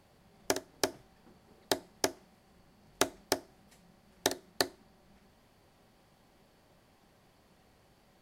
Mysounds HCP Maëlle square
This is one of the sounds producted by our class with objects of everyday life.
Pac, France